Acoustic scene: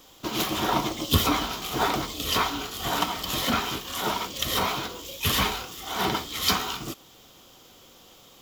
kitchen